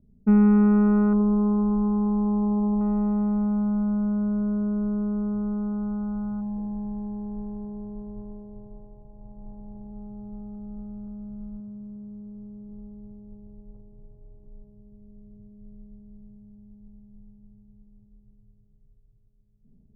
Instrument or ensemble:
grand piano